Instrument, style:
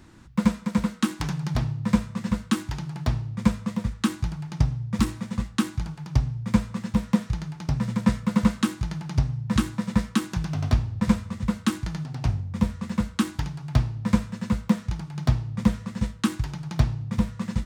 drum kit, latin